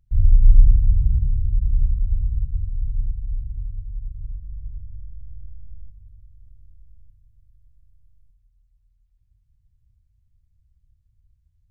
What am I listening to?
explosion sourde
Very low-pitched explosion for dark atmosphere.